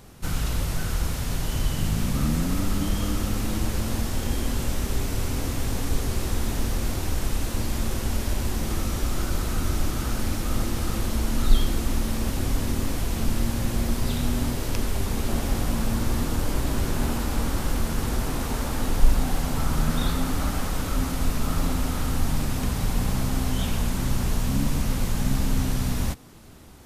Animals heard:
American Crow, Blue Jay, Blue-headed Vireo